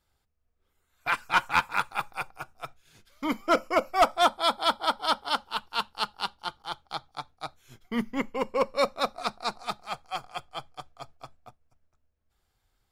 Maniacal Laugh 2
Varying Maniacal Laughter